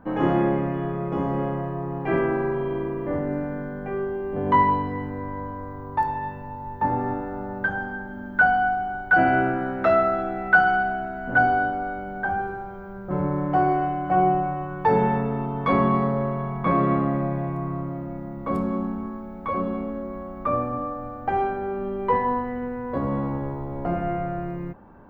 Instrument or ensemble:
solo piano